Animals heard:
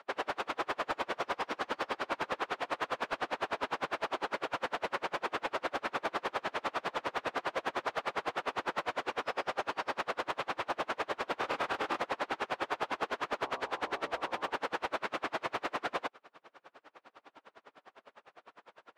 Brown Creeper